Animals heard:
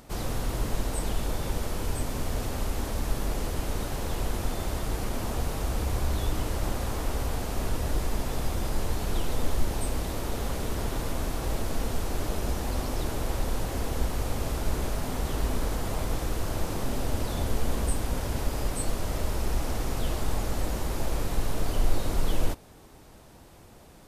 Black-capped Chickadee, Blue-headed Vireo, Chestnut-sided Warbler, Unknown